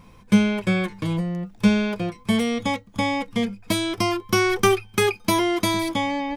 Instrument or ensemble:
acoustic guitar